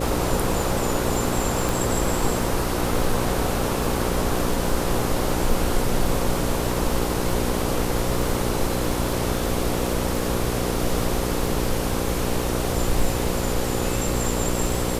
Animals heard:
Golden-crowned Kinglet, Mountain Chickadee, Red-breasted Nuthatch